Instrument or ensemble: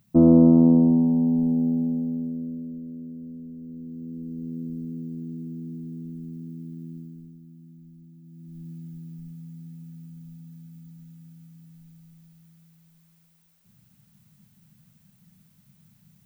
folk harp